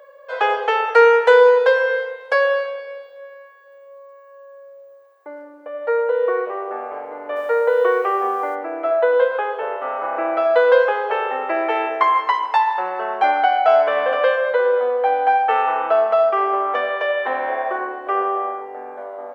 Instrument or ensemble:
solo piano